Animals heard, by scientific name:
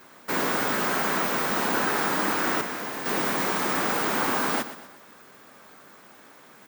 Chorthippus eisentrauti